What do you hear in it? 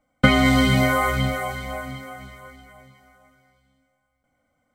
A synth horror sting